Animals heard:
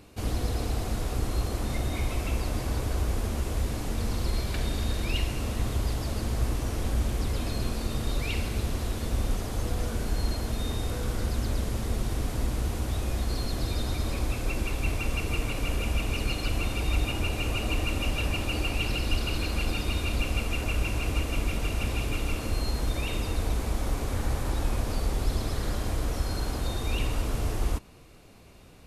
Black-capped Chickadee, Great Crested Flycatcher, Northern Flicker, unidentified bird